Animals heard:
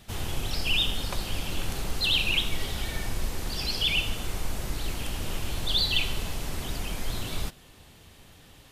Red-eyed Vireo, Wood Thrush